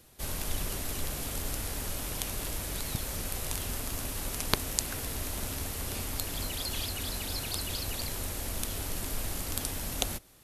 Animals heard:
Hawaii Amakihi